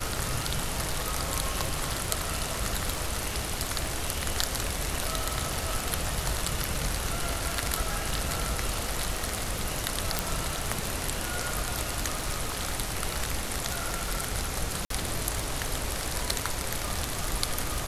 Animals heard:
Canada Goose